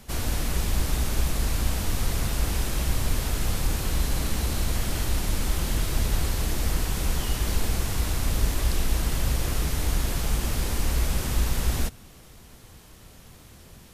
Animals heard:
Blue-headed Vireo, Winter Wren